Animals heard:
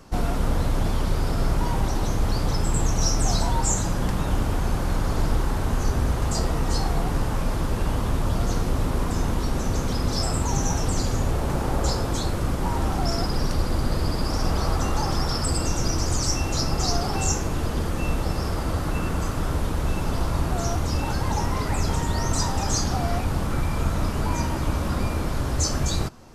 Rufous-capped Warbler, Tropical Kingbird